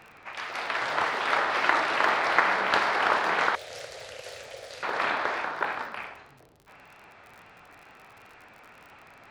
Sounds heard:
applause, human group actions